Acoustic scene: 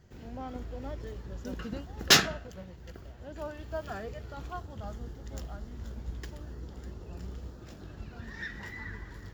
residential area